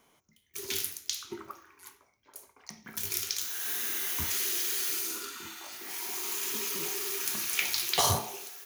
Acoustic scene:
restroom